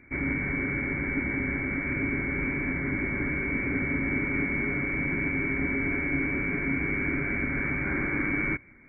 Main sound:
pump